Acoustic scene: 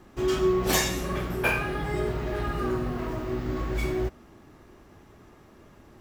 cafe